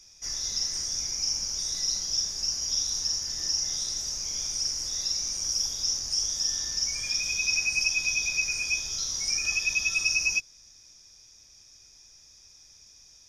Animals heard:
Collared Trogon, Gray Antbird, Hauxwell's Thrush, Little Tinamou, Purple-throated Fruitcrow